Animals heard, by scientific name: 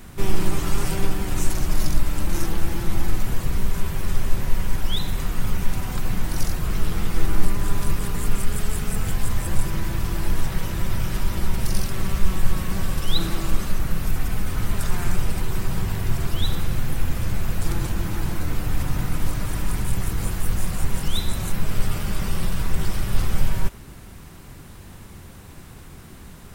Chorthippus albomarginatus